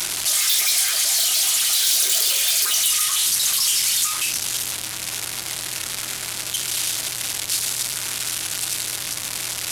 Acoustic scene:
restroom